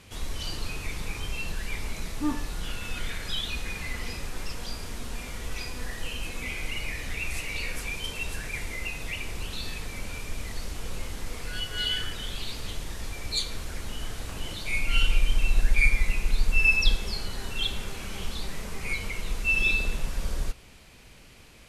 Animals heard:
Apapane, Iiwi, Red-billed Leiothrix